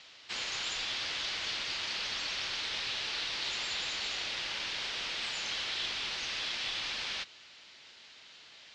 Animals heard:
Black-capped Chickadee, Nashville Warbler